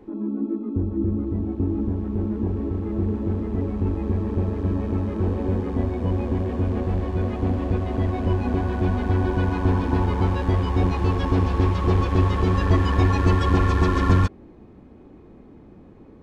tense synth build up
A tense, evolving synth build up (108 bpm). Good for an evoking an unsettling or mysterious mood.
mysterious, unsettling, synth, build-up, ominous, dark, movie, cinematic, suspense, suspenseful, tense, 108bpm, tension